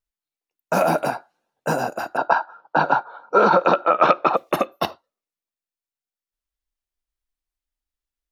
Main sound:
cough